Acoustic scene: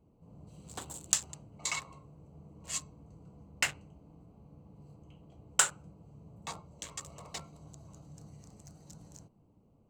restroom